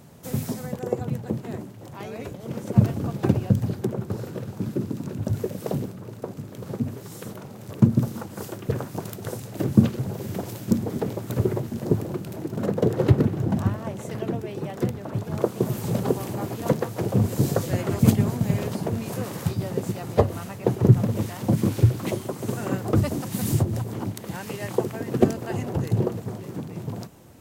20070821.boat.ice.floats.02
icefloats strike the boat, some voices in background. Motor noise increases near the end of the sample. See the scenery here:
field-recording, flickr, ice-floats, motorboat, voices